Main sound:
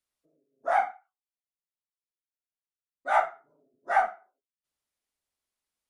dog bark